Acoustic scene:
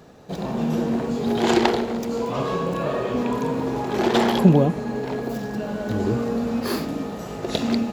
cafe